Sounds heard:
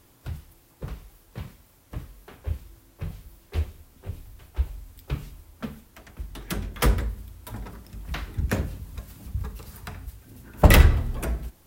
door open close, footsteps